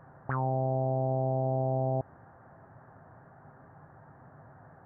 A 303 Sample i sampled from my tb303Workes great with only this sample in reason fl studio and so on
303, wave, c1